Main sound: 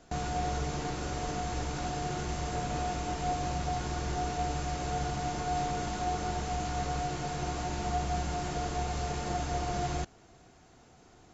fan